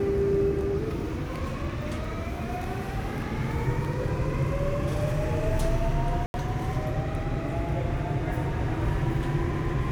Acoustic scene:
subway